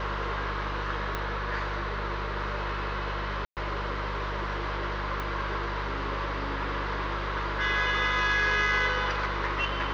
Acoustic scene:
street